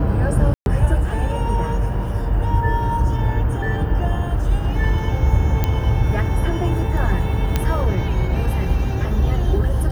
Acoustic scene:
car